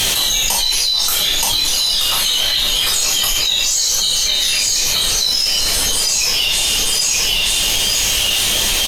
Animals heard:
Apapane, Red-billed Leiothrix, Warbling White-eye